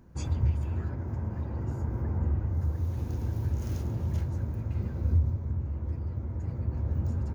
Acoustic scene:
car